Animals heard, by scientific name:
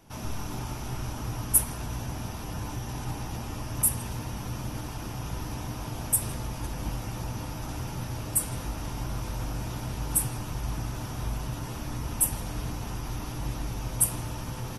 Microcentrum rhombifolium